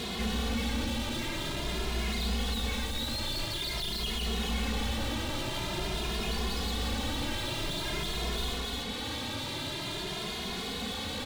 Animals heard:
Chestnut-sided Warbler, Eastern Wood pewee, Mourning Warbler, Ovenbird, White-breasted Nuthatch